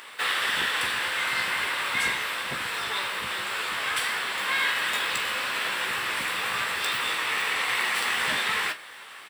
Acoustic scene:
residential area